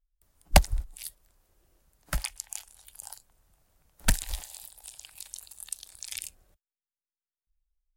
Squish from a pot of overcooked rice and a spoon.
Foley, Slosh, Squish, Wet